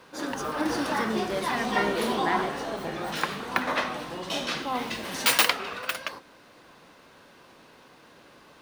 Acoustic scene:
restaurant